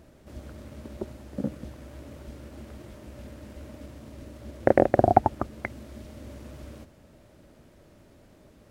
Some bubbling.
Recorded with a Google Pixel XL, as its bottom-facing (mono) microphone is perfect for this. No noise reduction.
bubble, guts, intestines, human, stomach, digestion, groan, liquid, body, gurgle